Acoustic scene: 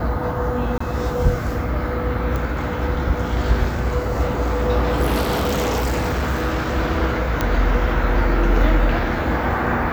residential area